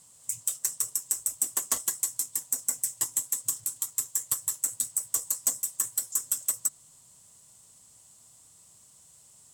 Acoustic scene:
kitchen